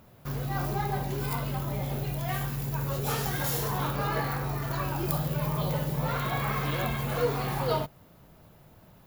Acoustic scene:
restaurant